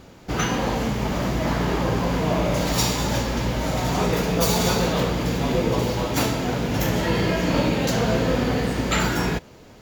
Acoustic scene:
cafe